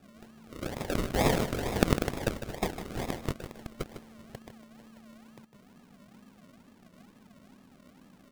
Crusing Tin Foil
Recorded close to the mic. Small piece of tin being crumpled.
aluminum, close, crushing, foil, high, metal, metallic, pitch, tin